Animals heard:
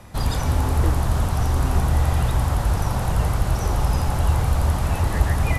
Eastern Kingbird, Gray Catbird, Wood Thrush